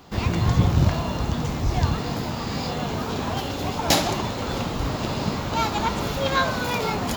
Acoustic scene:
residential area